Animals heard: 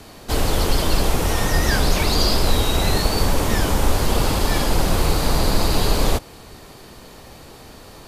Blue Jay, Chestnut-sided Warbler, Eastern Wood pewee, Pine Warbler